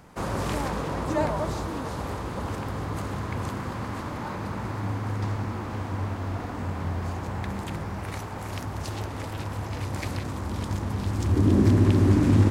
Close to the Road. Quiet district in Yaroslavl city in Russia. Cars.
This sound is recorded close to the road in a quiet district of Yaroslavl city in Russia. Evening summer ambience. Traffic, russian cars of course)
ambience, atmosphere, background-sound, road, russia, traffic